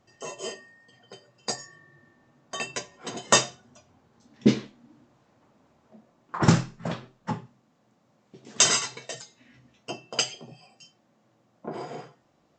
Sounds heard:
cutlery dishes, wardrobe drawer open close, window open close